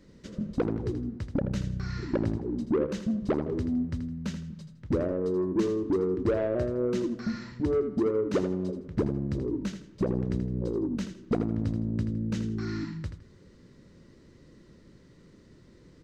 37987__sapht__
40849__simon-lacelle__hip-hop-drum-beat
contained in this loop added wah distort bass